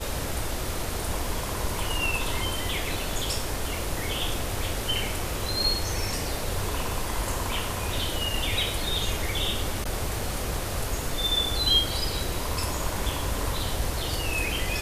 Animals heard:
American Robin, Black-headed Grosbeak, Hermit Thrush